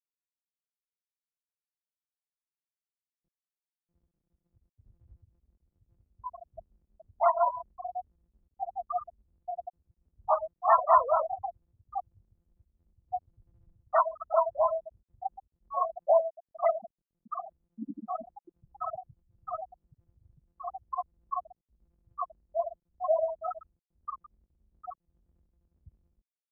sound of garden in the center of village
panska, dogs, garden, birds, spring, morning, birdsong, nature, bird, ambience